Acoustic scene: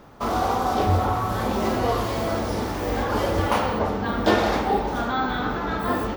cafe